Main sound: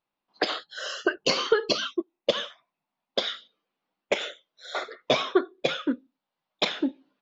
cough